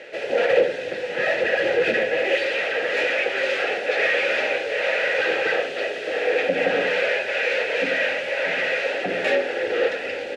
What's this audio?
Sailing Boat Maintenance
Recording inside the cabin of a Southerly sail boat with maintenance being carried out the roof.
boat, creaking, falls, foot, maintenance, polishing, sawing, whistling, wind